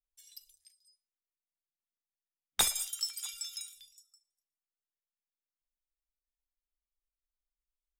Glass Bottle Breaking
Smashing beer bottles and other glass objects on concrete floor.
Recorded and performed by students of the Animation and Video Games career from the National School of Arts of Uruguay, generation 2021, during the Sound Design Workshop.
Oktava MK-12
Zoom H4n
Manfrotto Carbon Fiber Boom Pole
bottle, break, shatter